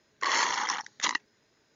Slightly old audio which I recorded for a scrapped game. It was just me slurping from a milk carton.
straw, slurp, sfx, milk, carton, effect, sipping, slurping, sound